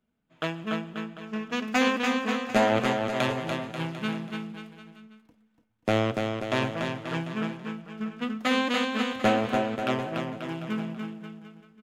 DM 144 AMin SAX LINE
DuB HiM Jungle onedrop rasta Rasta reggae Reggae roots Roots
rasta, onedrop, HiM, DuB, reggae, roots, Jungle